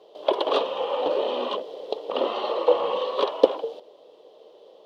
CD-Tray Old model
This is a recording i took of a old CD-Rom drive in my system.
It has the opening sound first then the button click then the retracting sound.
circa 1999 DVD-Rom player ripped from a old gateway computer that died.
I hope some of you make great use of this sound.
more will be coming.
Enjoy!
cd, machine, mechanical, rom, technological, technology, tray